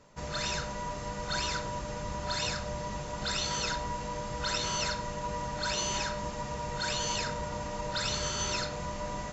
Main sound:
slide rail